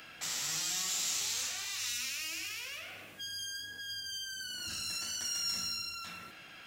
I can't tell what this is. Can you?
A loud squeaky door shutting
Door-shutting, Door-squeak